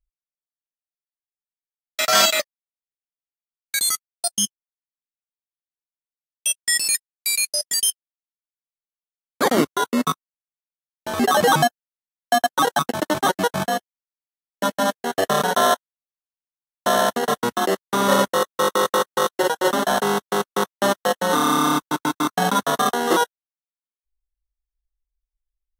hud/pc sound
Well I made it for my personla project to use it in the holographic scene... Hope it helps somebody.
computer, game, science-fiction